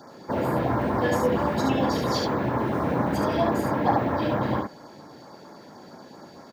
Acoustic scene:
car